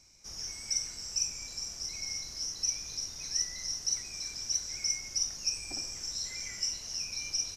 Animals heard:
Black-faced Antthrush, Buff-breasted Wren, Hauxwell's Thrush